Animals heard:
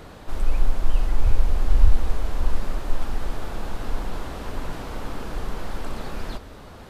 American Robin, Ovenbird